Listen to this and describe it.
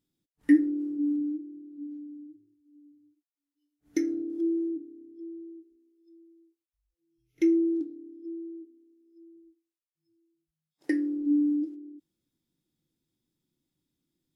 mbira, kalimba, thumb-piano i recorded for a friend. applied noise reduction so some artifacts are audible, but other wise a decent recording. it includes the notes, and some chords and waw waw fx caused by intermittently blocking a hole in the kalimba's resonant body.